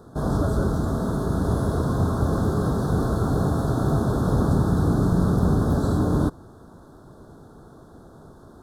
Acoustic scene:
subway